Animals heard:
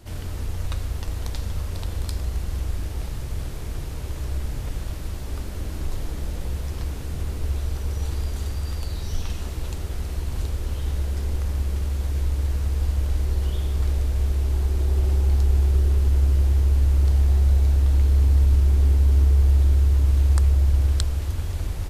Black-throated Green Warbler, Red-eyed Vireo